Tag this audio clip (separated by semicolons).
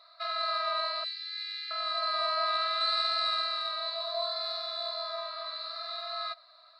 effect; space; fx